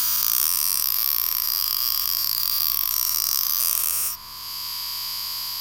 lasers (foley) 1-2
Laser shooting (Foley)
laser, shooting